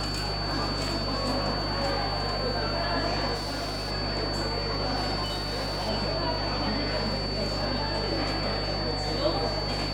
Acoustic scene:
restaurant